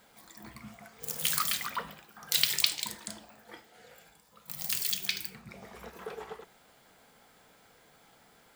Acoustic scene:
restroom